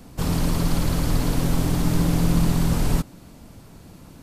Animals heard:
Golden-crowned Kinglet, Red Squirrel